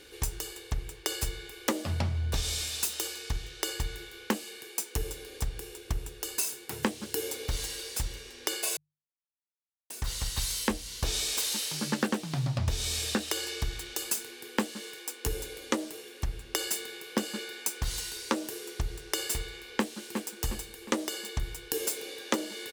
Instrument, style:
drum kit, rock